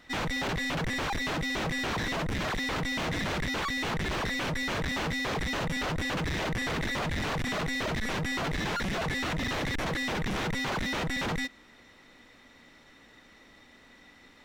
Glitch Beat 5
glitch, coleco, murderbreak, rythmic-distortion, circuit-bent, core, bending, just-plain-mental, experimental